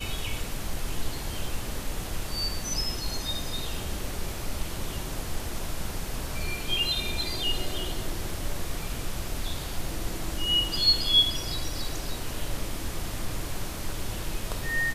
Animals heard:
Blue-headed Vireo, Hermit Thrush